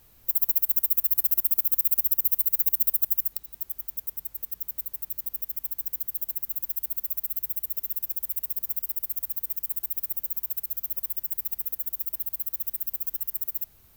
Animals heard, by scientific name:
Anabrus simplex